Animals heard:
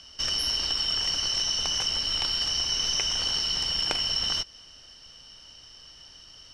White-eared Ground-Sparrow